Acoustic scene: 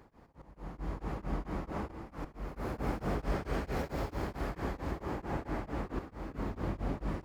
street